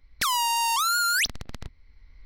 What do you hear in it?
Mute Synth HighPitch 007
A wobbling high pitch beep ending with clicking.
beep, click, clicking, high-pitch, Mute-Synth, wobbling